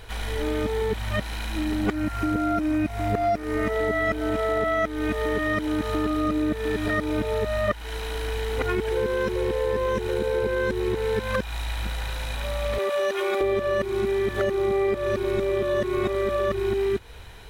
guitar loop indian invert
Short guitar melody inverted.. sounds like little breathing..
guitar, invert, indian